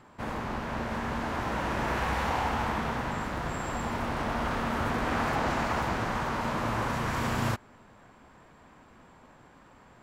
Madrid Cuesta San Vicente, close sound perspective. Medium traffic, close to the square, medium speed cars, siren, motorcycle, brakes, medium noise pedestrians.
Recorded with a Soundfield ST450 in a Sound Devices 744T